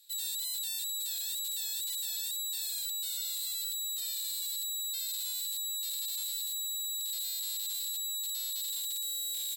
Mario APC
Just jamming on my APC. Making broken sounds.
apc, atari, atari-punk-console, broken, chip, chipbending, circuit, circuit-bending, console, databending, glitch, punk, raw, retro